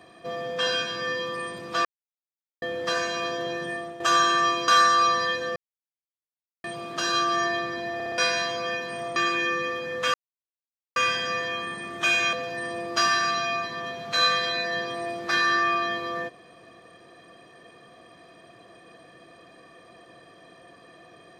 Mt Marry Bells
The recording was taken on the centennial anniversary of Mount Mary University in Milwaukee, Wisconsin using an iPhone. The bell, in Notre Dame Hall, rang 100 times, once for every year (Duh, lol)
bells, bell-tower, field-recording, sfx, sound-effects